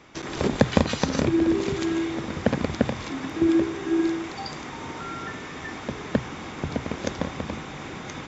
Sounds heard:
keychain, phone ringing